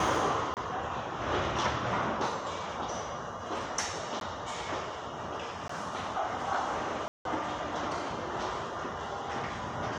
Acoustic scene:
subway station